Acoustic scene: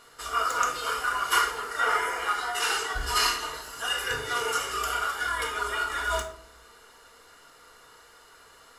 crowded indoor